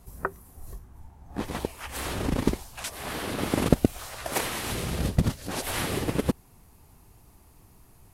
Footsteps in snow
Stepping in snow.
ice, snow, walk, leaves